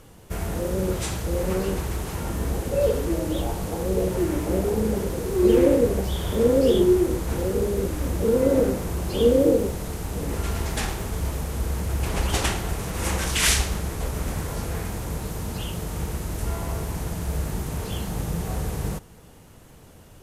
Venice-pigeons
Church bells and pigeons recorded in Venice Italy
field-recording, italy, animal, bird, space, street